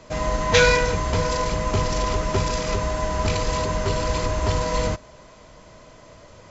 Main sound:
slide rail